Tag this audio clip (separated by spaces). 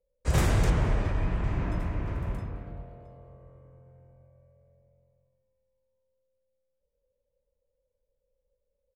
bass beat dance deep drum end-trailer epic-drum epic-sound horror kick loop movie-trailer mystic rhythm trailer trailer-end transition-beat tribal